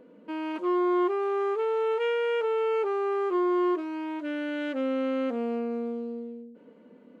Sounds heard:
wind instrument and woodwind instrument, musical instrument, music